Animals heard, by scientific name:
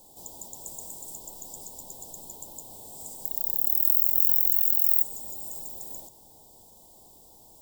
Saga hellenica